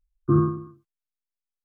Button lustra ctlux bowl(3layer, filter)2
Sounding commands, select, actions, alarms, confirmations, etc. The initial sound was the sound of a ceiling lamp, extracted with a pencil, with subsequent processing. Perhaps it will be useful for you. Enjoy it. If it does not bother you, share links to your work where this sound was used.
game, beep, screen, effect, computer, command, switch, menu, sfx, GUI, interface, application, option, fx, typing, blip, confirm, click, signal, keystroke, bleep, select, UI, button, gadjet, film, cinematic